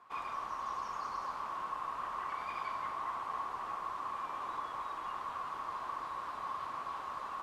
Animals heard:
American Robin, Chestnut-sided Warbler, Hermit Thrush